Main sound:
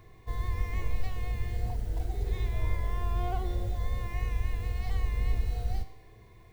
mosquito